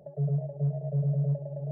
celestial melody 1 140
a little build up
fast, bpm, trance, 140, house, melody, melodic, techno, hard, bass